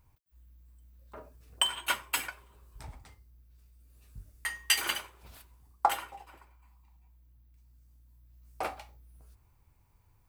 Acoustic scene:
kitchen